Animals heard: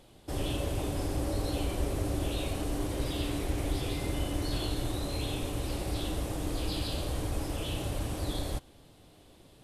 Eastern Wood-Pewee, Red-eyed Vireo